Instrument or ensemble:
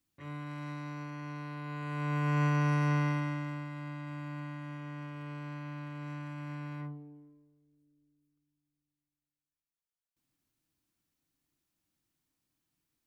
cello